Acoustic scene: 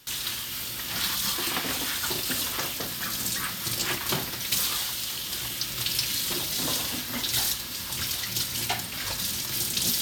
kitchen